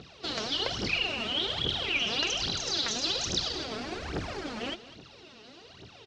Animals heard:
Hermit Thrush, Ovenbird, Red-eyed Vireo, Scarlet Tanager